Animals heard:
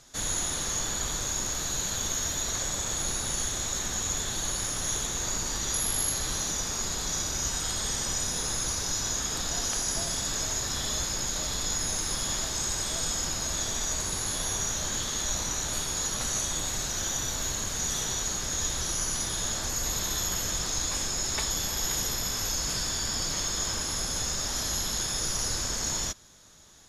Tawny-bellied Screech-Owl